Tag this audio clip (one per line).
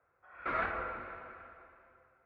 blasts
future
laser
space